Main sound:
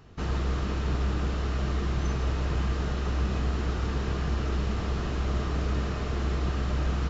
fan